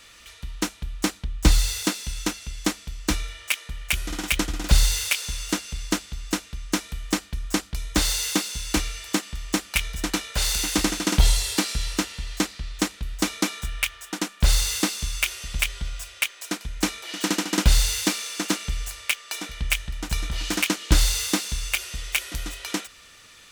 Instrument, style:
drum kit, soul